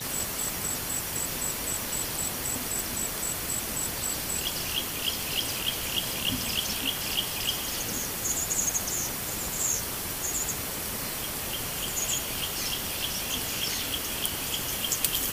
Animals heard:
Speckle-fronted Weaver, Yellow-breasted Apalis